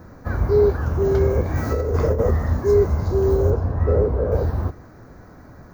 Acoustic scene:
park